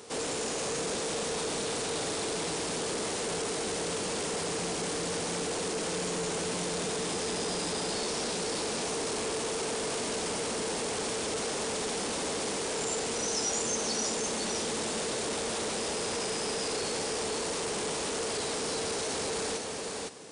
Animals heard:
Black-throated Blue Warbler, Black-throated Green Warbler, Brown Creeper, Ovenbird